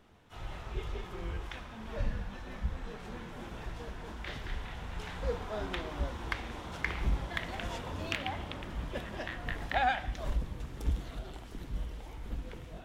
A minidisc recording of people playing boules. You can hear voices and the sound of the balls being kicked together. I recorded this in Collobrieres, France.
ambience, field-recording, france, game, noise, voice